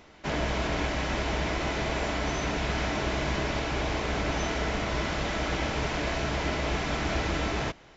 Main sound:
fan